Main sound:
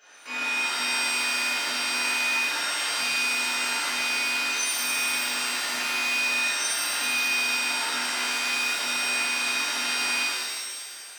slide rail